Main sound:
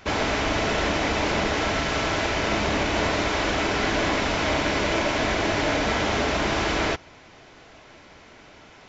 fan